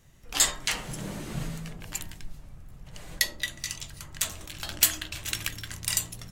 Open Gate and Door
Opening of safety gate and door
Door, Opening-door